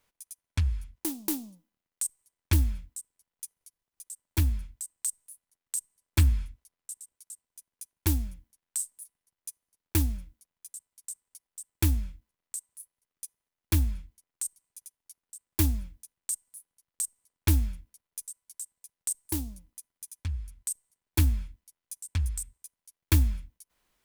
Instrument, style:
drum kit, reggae